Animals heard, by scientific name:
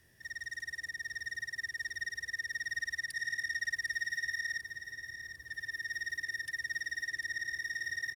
Oecanthus californicus